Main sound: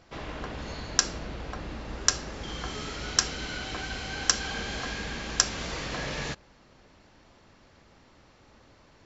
valve